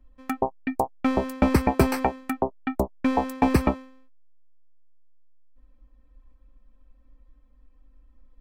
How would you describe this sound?
Bou game
Video game music.
Merci